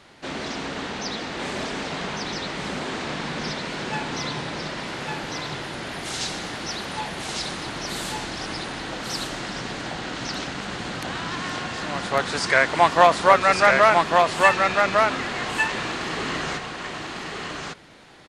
nyc 5thave west14thst runrun
Walking on 5th Avenue and West 14th Street in New York City recorded with DS-40 and edited in Wavosaur.
urban, new-york-city, field-recording, ambiance